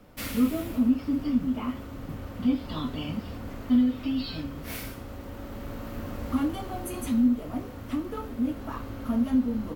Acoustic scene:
bus